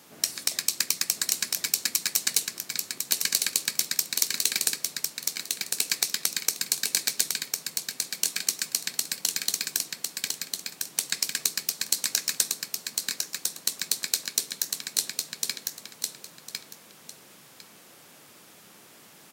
mySound GWAEtoy felt tip pens
Etoy, colour, mySound, texture